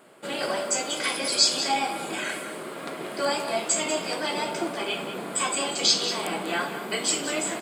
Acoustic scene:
subway